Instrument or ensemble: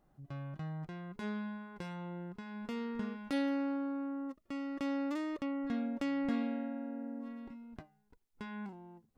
acoustic guitar